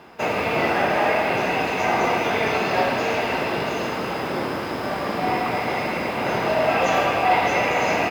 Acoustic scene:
subway station